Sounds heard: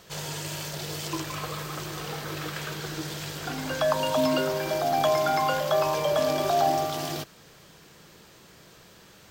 microwave, phone ringing, running water